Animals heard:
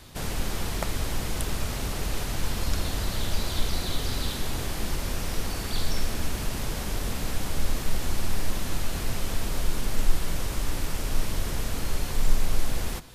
Acadian Flycatcher, Black-throated Green Warbler, Ovenbird